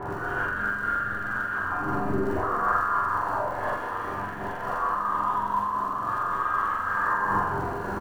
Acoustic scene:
restroom